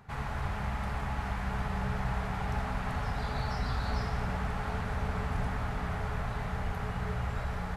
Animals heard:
Common Yellowthroat, Song Sparrow